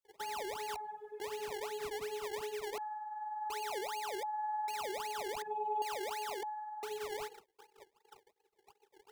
All-clear signal during a civil alert siren test in Cologne, Germany. Zoom H4n